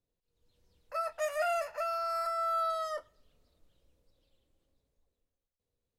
Rooster crowing
field-recording, Rooster, ambience